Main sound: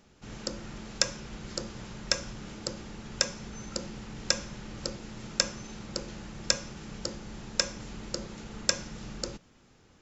valve